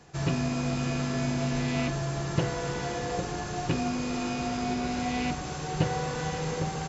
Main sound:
slide rail